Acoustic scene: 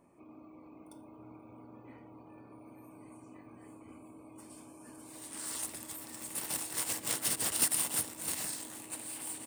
kitchen